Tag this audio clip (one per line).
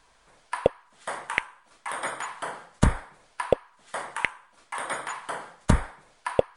paddle
puddle
spit
BPM
Ping
hip
pedal
game
beetle
waddle
MC
Pong
loop
rap
poodle
beat